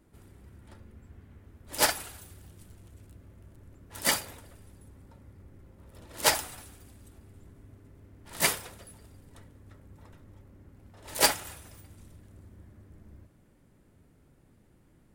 fence Yank
Alternating tug and push on a metal fence, a section about 5x5ft.
chains, chain-link, metal-fence, metal